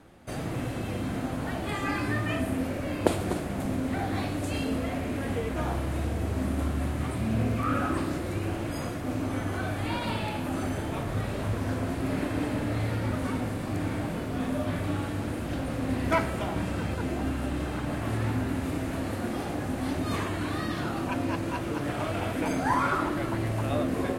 Ext, Old San Juan, Amb
Recorded 1/19/07 in Old San Juan, Puerto Rico.
exterior, san-juan, plaza-de-armas